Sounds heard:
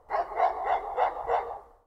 bark, dog, domestic animals and pets, animal